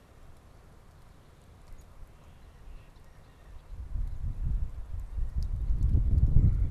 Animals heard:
Blue Jay, Red-bellied Woodpecker, Red-winged Blackbird